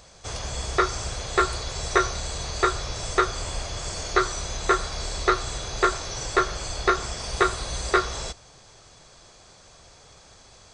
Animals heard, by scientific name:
Boana faber